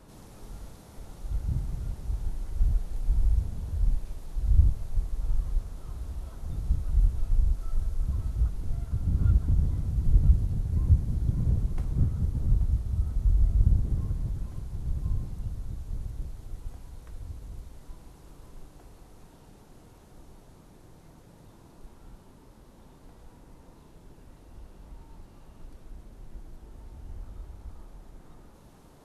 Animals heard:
Canada Goose